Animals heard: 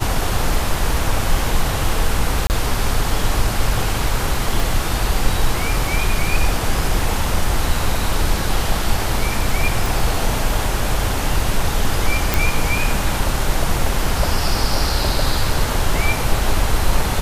Pine Warbler, Tufted Titmouse, Winter Wren